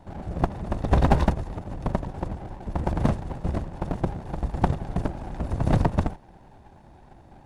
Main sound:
bicycle